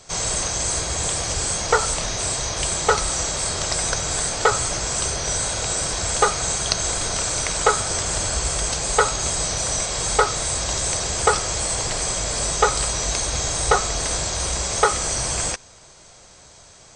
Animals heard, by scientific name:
Boana faber